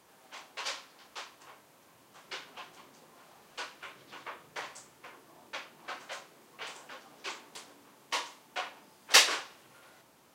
Stereo recording of people's daily life in Tai O, a small fishing village in Hong Kong. Hong Kong people love to play Majiang, especially the elderly. In this recording, they are playing Majiang outdoor which is not commonly found. That's why you can heard the birds singing. Recorded on iPod Touch 2nd generation with Alesis ProTrack.